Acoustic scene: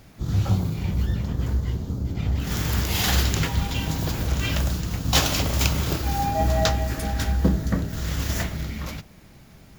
elevator